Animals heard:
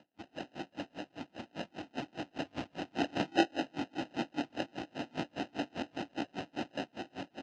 Dusky-throated Antshrike, Screaming Piha, White-throated Toucan